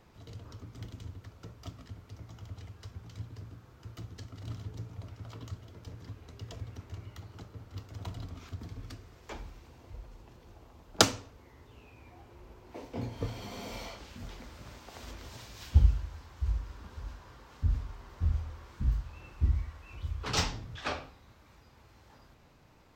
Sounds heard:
door open close, footsteps, keyboard typing, light switch